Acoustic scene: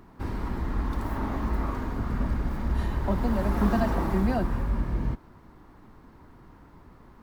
car